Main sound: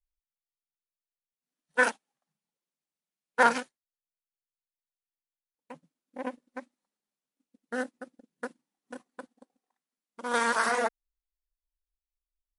insect buzz